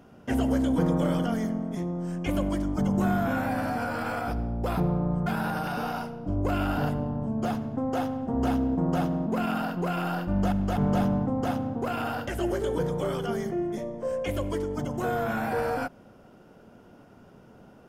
cyber kanye not kanye
i used asotus sad piano with hittalyxs vocal stem
asotus, hittalyxs, piano, sad, wicked, world